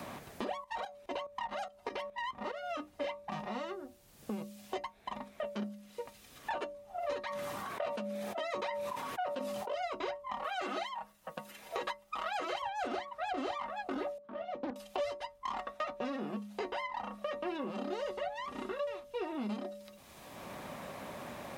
Glass /window cleaning
Foley of a dry window/glass door being cleaned, made with a finger rubbing the surface.
Mic: Schoeps C-MIT 5
cleaning, close, glass, window